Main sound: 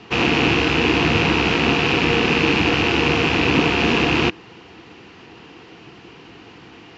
fan